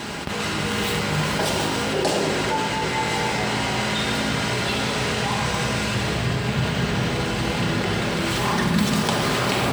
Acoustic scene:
elevator